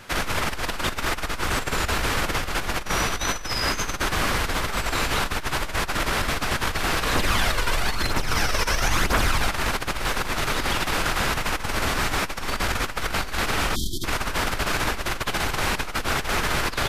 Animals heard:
Black-throated Blue Warbler, Black-throated Green Warbler